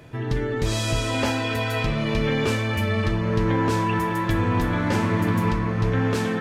Classical Rock
A powerful, emotive string driven rock / pop instrumental.
Trivia: Composed around 2011 for a British drama series pilot. Needless to say, it was not picked up.
guitar, emotional, strings, instrumental, violin, orchestra, buildup, classical, melancholic, tempo, string, drum, rock, electric, bass, pop, fast